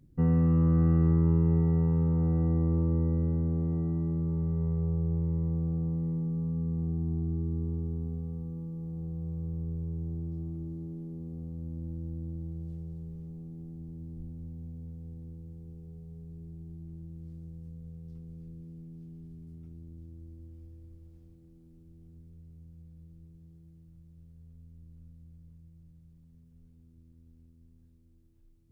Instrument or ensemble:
grand piano